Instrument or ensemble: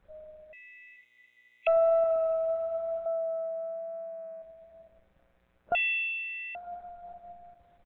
electric guitar